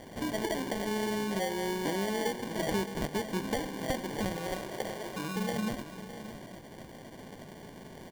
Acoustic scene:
crowded indoor